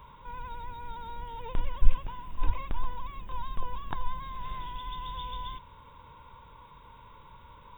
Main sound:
mosquito